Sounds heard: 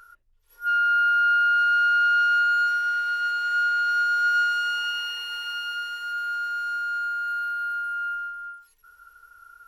wind instrument and woodwind instrument, musical instrument, music